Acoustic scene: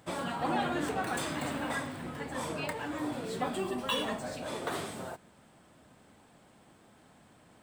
restaurant